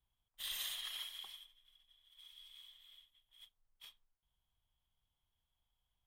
A bicycle pump recorded with a Zoom H6 and a Beyerdynamic MC740.